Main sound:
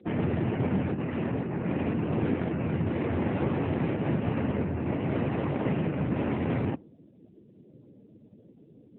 wind